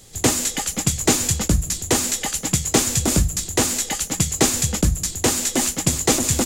Hardbass
Hardstyle
Loops
140 BPM
Loops, Hardstyle, Hardbass